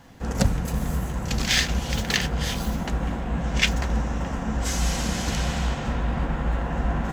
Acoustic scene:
residential area